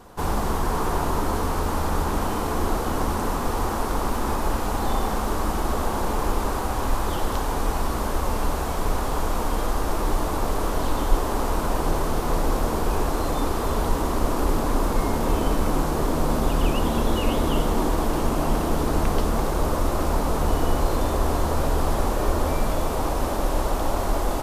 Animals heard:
Hermit Thrush, Purple Finch